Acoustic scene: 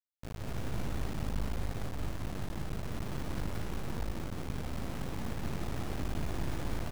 residential area